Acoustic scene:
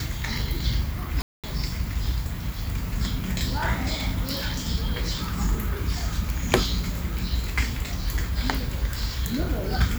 park